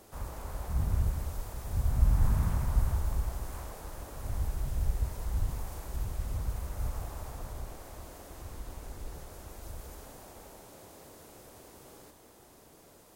Desert wind whispering through the spinifex!
Recorded during the daytime at a sacred site on Warlpiri country.
MS stereo with sennheisser mics.
This recording is as it came No equalisation.
I have another version available that i have "cleaned up" with some EQ available here...
Enjoy